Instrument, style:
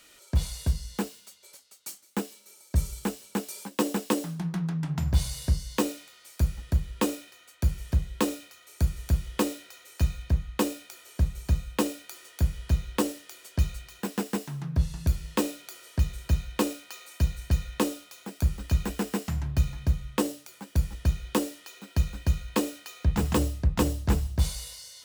drum kit, rock